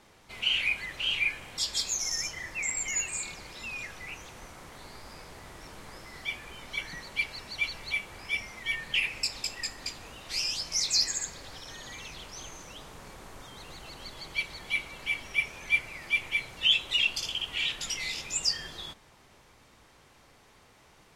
A summer evening in a vineyard by the German town of Freyburg on Unstrut.
The recording abounds with natural background noises (wind in trees, birds, insects). In the foreground, a little bird is singing, giving it all it has. I am no bird expert, but if somebody knows what species it is, I'd love to know.
At 3:22 into the recording, the tower bells of the keep of Neuenburg Castle, located on the hill opposite, toll 9 o'clock. They do this by tolling a high bell 4 times, once for each quarter of the full hour, followed by a lower bell tolling the hour 9 times.
The recorder is located on the top of the vineyard, facing across the valley between vineyard and castle.
These are the REAR channels of a 4ch surround recording.
Recording conducted with a Zoom H2, mic's set to 120° dispersion.